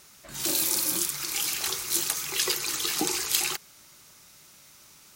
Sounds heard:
running water